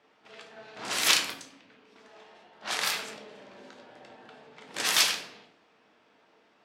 Sound produced when we read and browse a newspaper. This sound was recorded in the library of UPF.